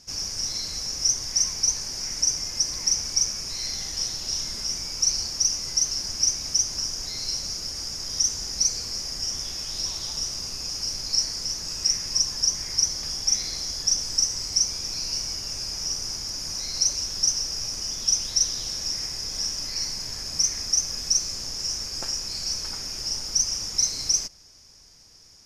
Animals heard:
Black-faced Antthrush, Dusky-capped Greenlet, Gray Antbird, Hauxwell's Thrush, Purple-throated Fruitcrow, White-crested Spadebill